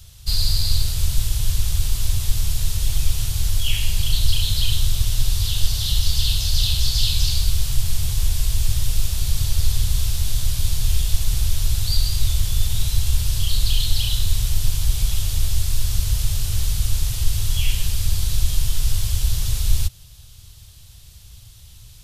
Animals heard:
Eastern Wood pewee, Mourning Warbler, Ovenbird, Pine Warbler, Veery